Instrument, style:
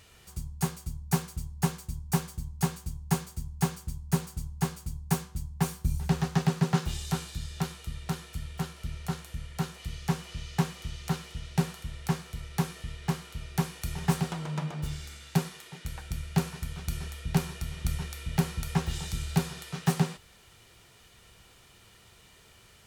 drum kit, rock